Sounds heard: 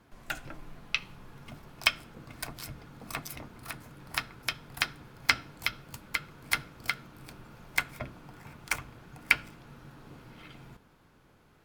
domestic sounds and home sounds